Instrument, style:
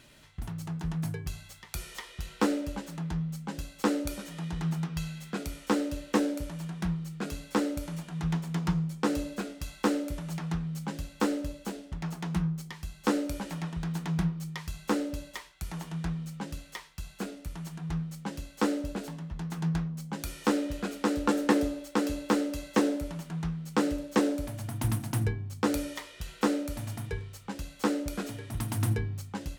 drum kit, latin